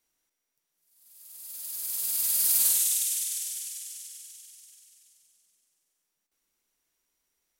angry snake hiss pass long 2<CsG>
granular passby. Created using Alchemy synth